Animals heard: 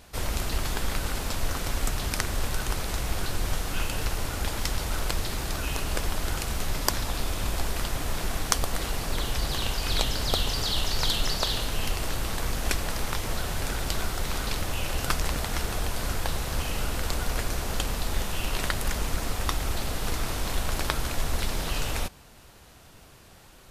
American Crow, Ovenbird, Scarlet Tanager